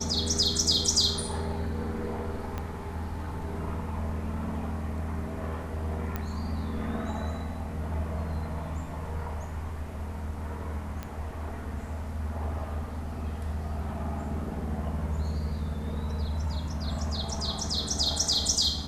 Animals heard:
Black-capped Chickadee, Eastern Wood-Pewee, Ovenbird